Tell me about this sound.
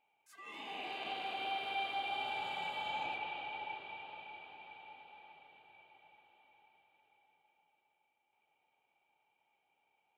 3. of 4 Monster Screams (Dry and with Reverb)
Monster Scream 3 WET